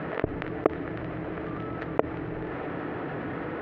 Short clicks, pops, and surface hiss all recorded from the same LP record.
noise, glitch, record, analog